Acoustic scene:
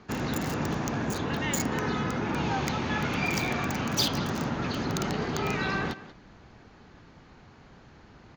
park